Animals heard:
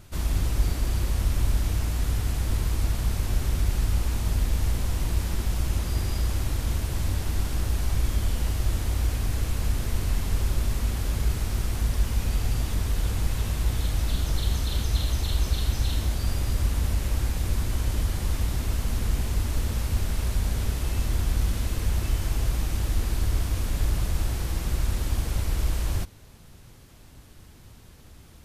Black-throated Green Warbler, Ovenbird, Red-breasted Nuthatch